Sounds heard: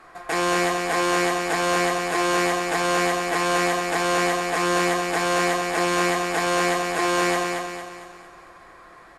alarm